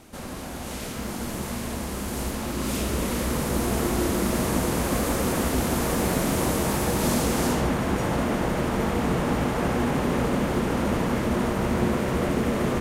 Warehouse Powder Coat Facility
Inside an industrial warehouse